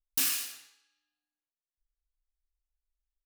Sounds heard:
hi-hat, cymbal, percussion, musical instrument, music